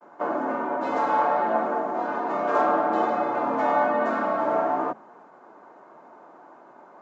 Kölner Dom Plenum
This sound was recorded in Cologne Cathedral, december 7 2010(Peterglocke,pretiosa,speciosa, ursula,aveglocke and kapitelsglocke).Videotaped and edited to make it sound(record it the video myself with a blackberry phone!)
plenum, vollgel, ut, Cologne, bells